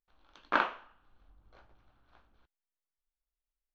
Wrapping, packaging and protecting are arts integral to the smooth flow of goods in an era of globalized consumption n production. Bubble wrap is not bubble wrap; its a protective layer, a thin filament to ensure satisfaction in consumption and the smooth continuation of the social.
Popping Bubbly is the sound of bursting the immunological layer. It was recorded with a Tascam DR100mkii. It's bubble wrap.